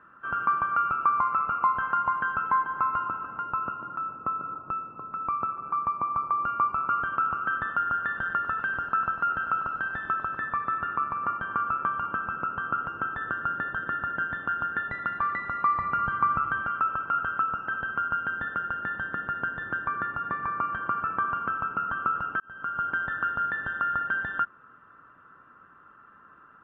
Keys Piano Echo 102bpm